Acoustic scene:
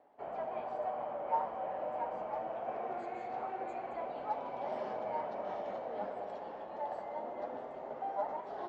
subway station